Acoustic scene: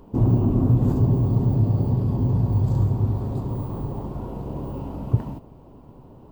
car